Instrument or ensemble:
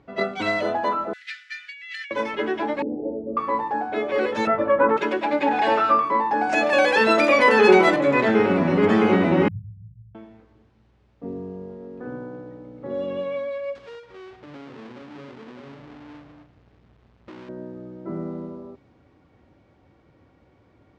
accompanied violin